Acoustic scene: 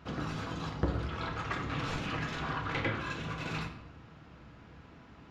kitchen